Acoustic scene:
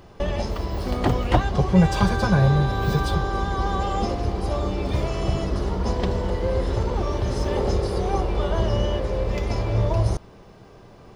car